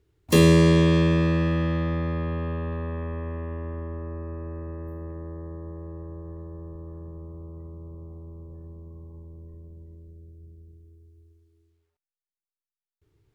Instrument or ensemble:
harpsichord